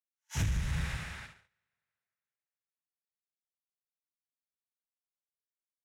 Horror Stinger 12 Vampire Nest
Horror Stinger Jump Scare Sound FX - created by layering various field recordings and foley sounds and processing them.
Sound Design for Horror